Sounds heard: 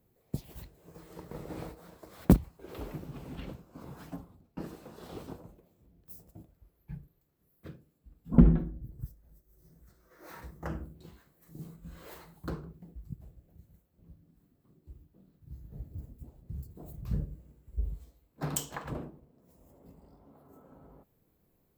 footsteps, wardrobe drawer open close, window open close